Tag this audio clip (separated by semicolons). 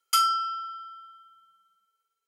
bells; cha-cha; hit; latin; percussion; samba